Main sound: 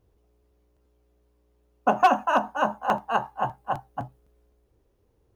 laughter